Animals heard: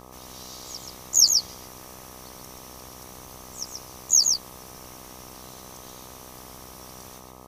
Western Yellow Wagtail